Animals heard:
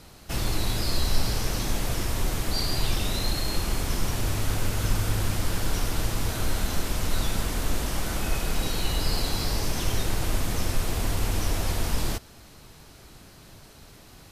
Black-throated Blue Warbler, Eastern Wood pewee, Hermit Thrush, Ovenbird